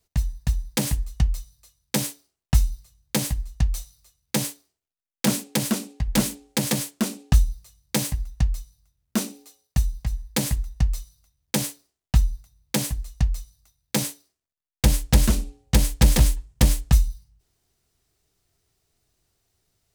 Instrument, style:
drum kit, funk